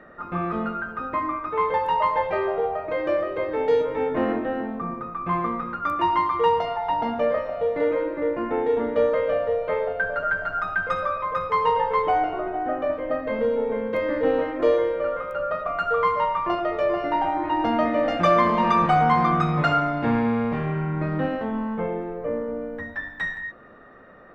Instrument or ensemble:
solo piano